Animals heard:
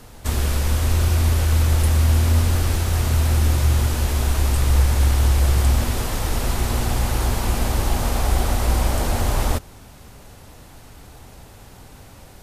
Townsend's Warbler